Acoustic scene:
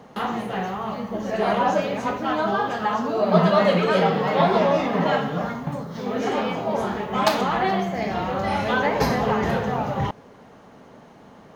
crowded indoor